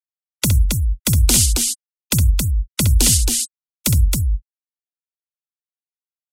Stereo DUB
Made with user deerob mixed with Waves Platinum in ACID Pro7.0.
140BPM msec conversion = 107.14,214.29,321.43,428.57,857.14,9.333,2.333,0.583
140, ambient, beat, bpm, brostep, DnB, Drum-and-Bass, Dub, DUBSTEP, edm, glitch, house, loop, minimal, sequenced, tech, trance, trap